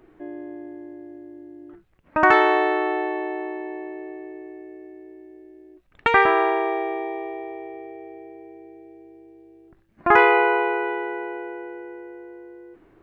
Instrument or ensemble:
electric guitar